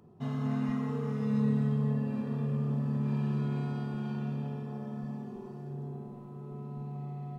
Bowed Aquaphone
A slowly evolving, background drone using samples of a bowed water phone, recorded live to disk in Logic and edited in BIAS Peak.
ambient, aquaphone, atmosphere, drone, soundscape, waterphone